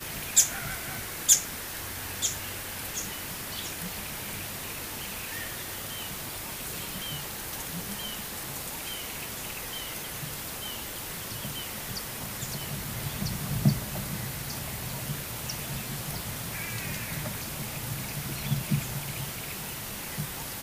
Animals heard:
Red-fronted Barbet, Variable Sunbird, White-bellied Go-away-bird